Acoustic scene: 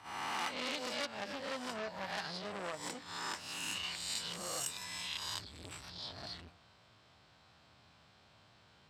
restaurant